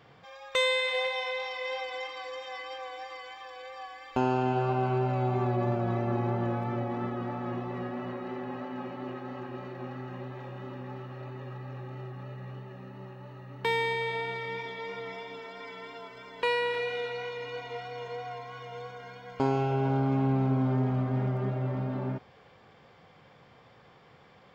astral-destiny-cosmos
Sound Recorded on the Fender Squier Strat Guitar Using the Astral Destiny Guitar Pedal With the Cosmos Selected and Limited With a Soft Limiter in Audacity of -5dB
Cosmos, guitar-pedal, Fender, Astral-Destiny-Guitar-Pedal, Cinematic-Sound, Guitar, Squier-Strat-Guitar